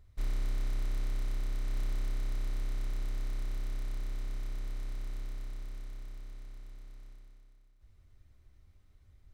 13 C1 Sine, hand made
Some C1 32.7032Hz sine drawed in audacity with mouse hand free, with no correction of the irregularities. Looping, an envelope drawed manually as well, like for the original graphical "Pixel Art Obscur" principles, (except some slight eq filtering).